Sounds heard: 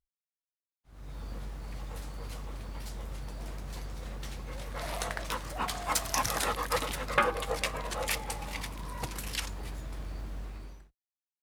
dog, domestic animals and pets, animal